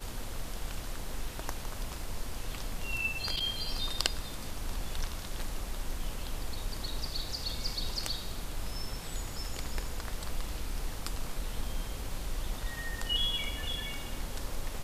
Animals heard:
Hermit Thrush, Ovenbird